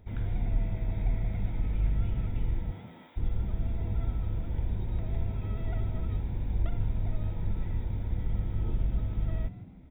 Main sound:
mosquito